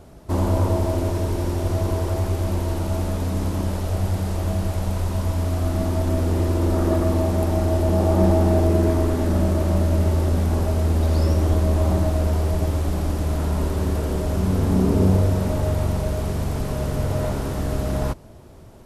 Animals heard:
American Goldfinch